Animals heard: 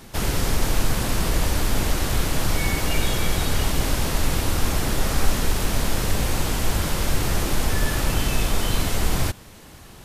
Hermit Thrush